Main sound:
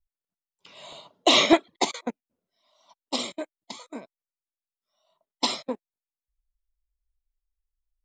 cough